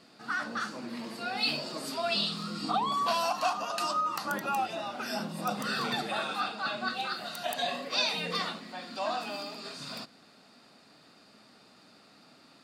Guys and Girls playing Drinking Game